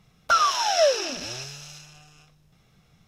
recorded from a Dyson vacuum cleaner
mechanic, dirty, industrial, motor, vacuum, hoover, clean, cleaner